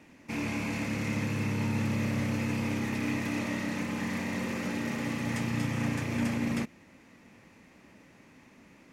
Old soviet washing machine "Сибирь-2" ("Siberia-2") whiring. Short version. Time ofthe wringing controlled by mechanical timer. This is short action, but user can set timer to 3 minutes maximum.